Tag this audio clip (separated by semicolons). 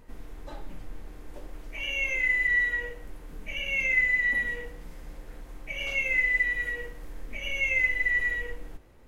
Primary; School; cat; UK; Galliard